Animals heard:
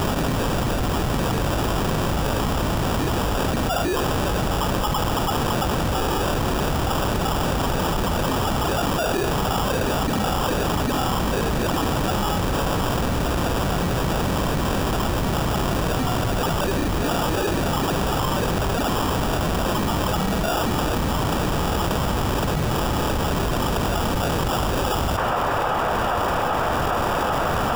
Common Bulbul, Gray-backed Camaroptera, Mariqua Sunbird, Northern Puffback, Pale White-eye, Red-faced Crombec, White-bellied Go-away-bird, White-browed Robin-Chat